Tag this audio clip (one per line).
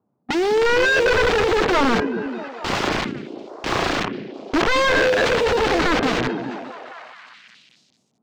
animal
horse
whiny
call